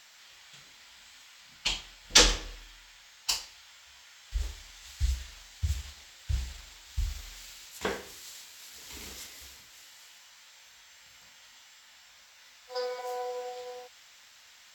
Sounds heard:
door open close, footsteps, light switch, phone ringing